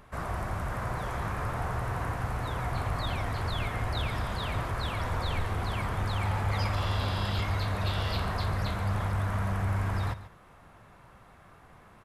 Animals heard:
Northern Cardinal, Red-winged Blackbird